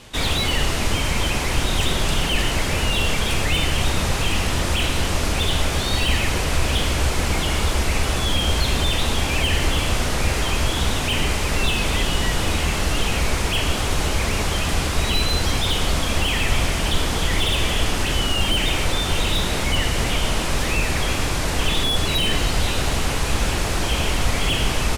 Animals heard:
American Robin, Hermit Thrush